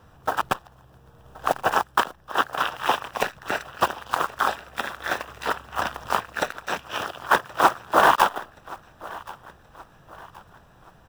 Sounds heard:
run